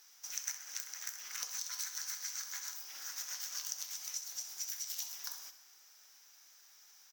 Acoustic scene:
restroom